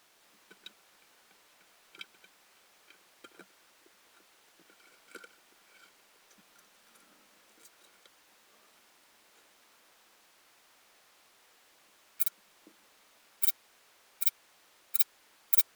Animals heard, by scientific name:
Antaxius spinibrachius